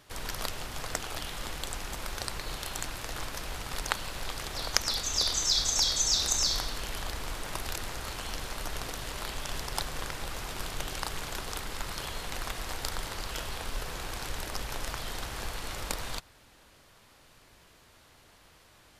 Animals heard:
Black-capped Chickadee, Black-throated Green Warbler, Ovenbird, Red-eyed Vireo